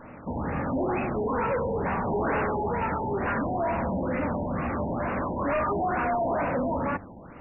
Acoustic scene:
restaurant